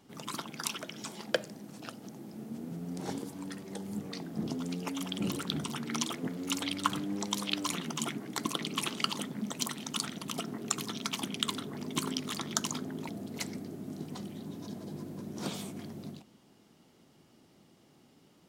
rhythm dog drinking 1
Rhythm of a dog drinking water (Barcelona). Recorded with MD Sony MZ-R30 & ECM-929LT microphone.
dog, drinking, rhythm